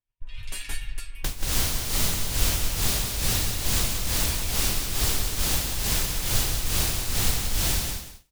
Metal-fence sticks
Luis de Camoes garden Macau
stick, sticks